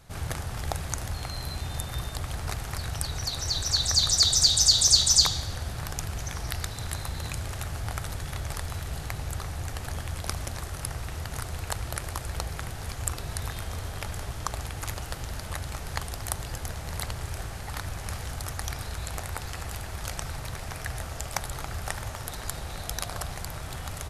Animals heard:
Black-capped Chickadee, Ovenbird